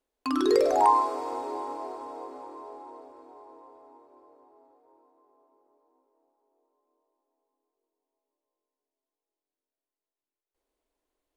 Intended particularly for RPG games with medieval themes.
You might also want to use it for contests when someone picks the correct answer or gets some achievement, or the correct answer is revealed.
I thank GAMEDRIX for the marimba pack.